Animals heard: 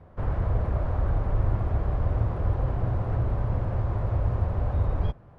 Blue Jay